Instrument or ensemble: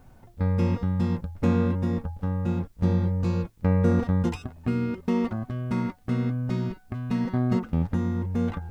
acoustic guitar